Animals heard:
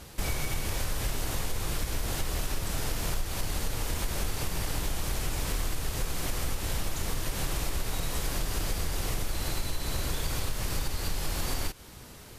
Blue Jay, Winter Wren